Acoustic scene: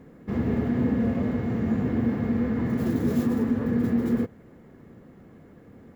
subway